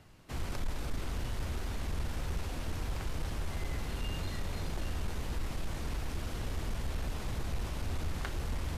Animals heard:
Hermit Thrush